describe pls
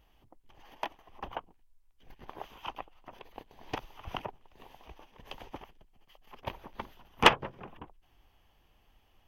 Newspaper Flipping
paper, new, pages, Newspaper, turning, flip